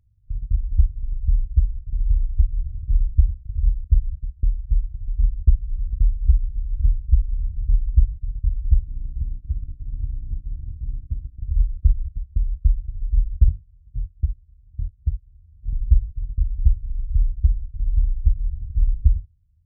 Sound of human heartbeats. Sound recorded with a ZOOM H4N Pro.
Son de battements de cœur humain. Son enregistré avec un ZOOM H4N Pro.
blood, body, breath, heart, heart-beat, heartbeat, human, irregular, monitor, natural, organic, sound, stethoscope